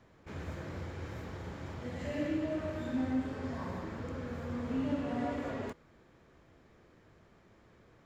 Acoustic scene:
subway station